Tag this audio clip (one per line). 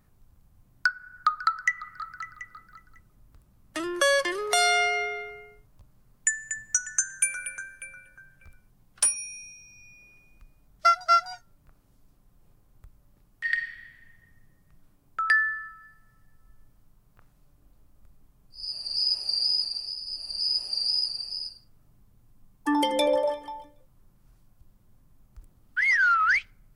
ringtone
sms
mobile
cell-phone
alert
message
phone
cell
ring-tone
cellphone
text